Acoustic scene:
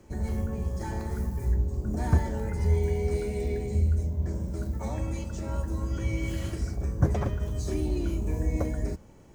car